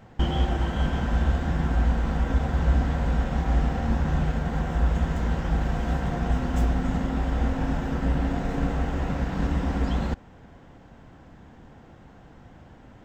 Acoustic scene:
residential area